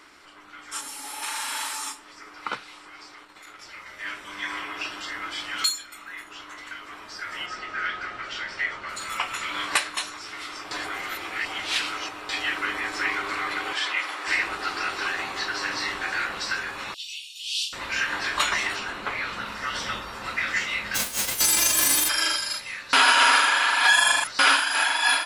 making duplicate keys 050111
05.01.2011: about 12.00. Gwarna street (exactly in the middle of the city of Poznan in Poland). short recording from duplicate keys workshop (a little one). the sound of the duplicating machine.